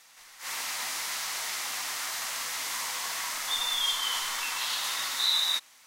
Oiseau nocturne rue du Volga Paris
A night bird singing in my small street rue du Volga, in the east of Paris.
There's a park here and they have energy all night since it's spring !
city, garden, nature, night-bird, paris, park